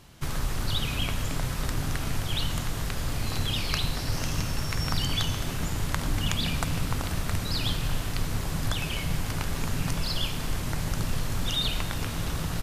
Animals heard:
Black-throated Blue Warbler, Black-throated Green Warbler, Red-eyed Vireo